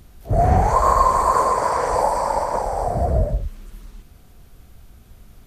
wind breeze swoosh air gust